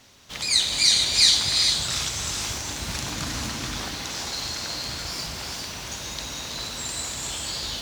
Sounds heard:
bird vocalization and bird call and bird song, bird, wild animals, animal